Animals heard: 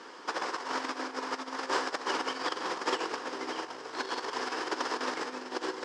Gray Catbird